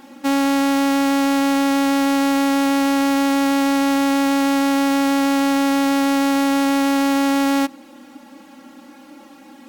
Transistor Organ Violin - C#4
Sample of an old combo organ set to its "Violin" setting.
Recorded with a DI-Box and a RME Babyface using Cubase.
Have fun!
70s, analog, analogue, combo-organ, electric-organ, electronic-organ, raw, sample, string-emulation, strings, transistor-organ, vibrato, vintage